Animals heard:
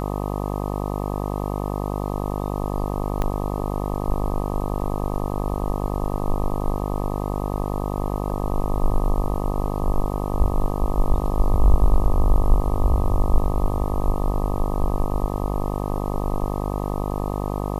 Hawaii Amakihi